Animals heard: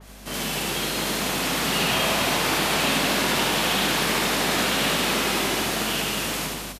Red-eyed Vireo